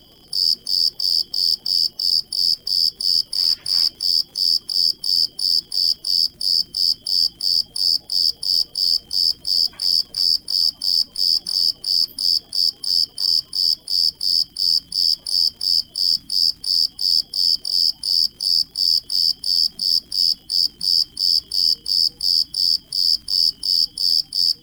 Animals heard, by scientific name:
Eumodicogryllus bordigalensis